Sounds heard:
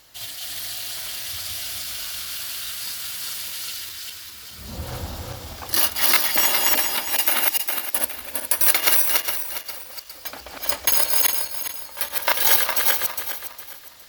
cutlery dishes, running water, wardrobe drawer open close